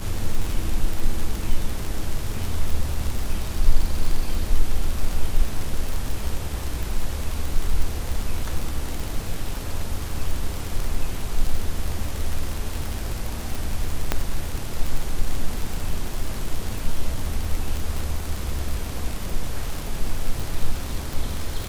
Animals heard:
Ovenbird, Pine Warbler